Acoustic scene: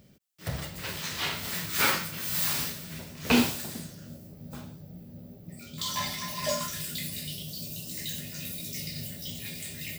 restroom